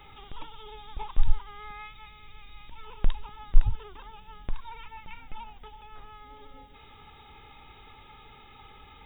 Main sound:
mosquito